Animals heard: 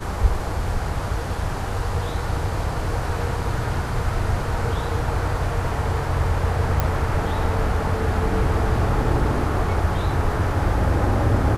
Eastern Towhee